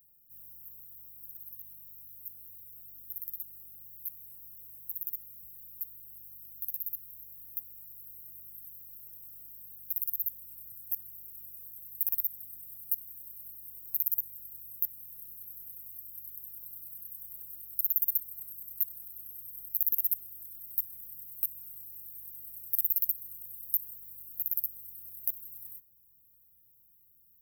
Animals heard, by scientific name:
Ancistrura nigrovittata